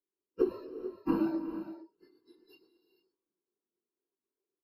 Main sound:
sniff